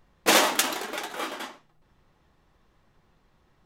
aluminum cans rattled in a metal pot
aluminum, cans